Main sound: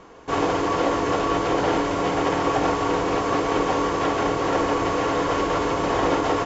pump